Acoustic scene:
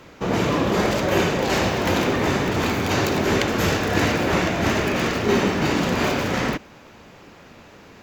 crowded indoor